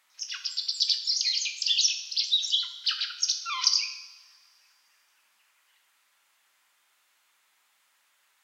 A stereo field-recording of a Pied Wagtail (Motacilla alba).Edited for traffic noise. Rode NT-4 > FEL battery pre-amp > Zoom H2 line in.
bird, field-recording, motacilla-alba, pied-wagtail, stereo, xy